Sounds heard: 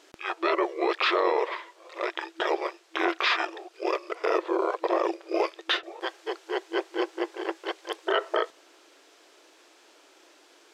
laughter, human voice